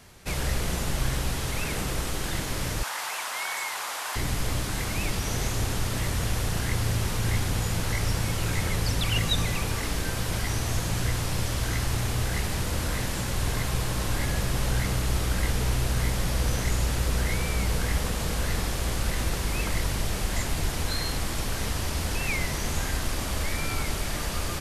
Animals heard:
Buff-throated Saltator, Dusky-capped Flycatcher, Long-tailed Manakin, Yellow-crowned Euphonia